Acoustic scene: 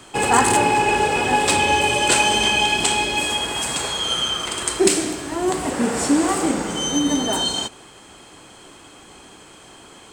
subway station